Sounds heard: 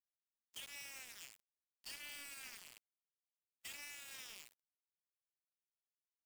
cheering, human group actions